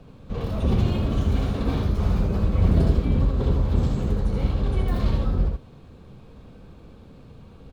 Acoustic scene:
bus